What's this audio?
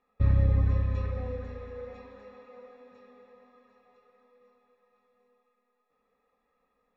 a soft, haunting chord with a bit of guitar
horror, digital, haunted, sci-fi